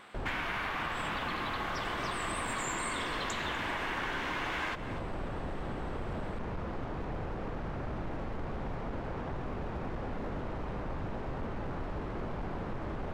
doppler coche
car, doppler, rain